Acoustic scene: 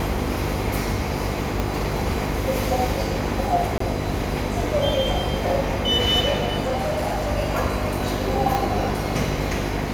subway station